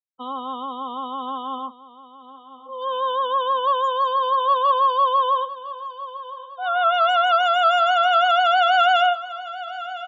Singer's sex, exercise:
female, long tones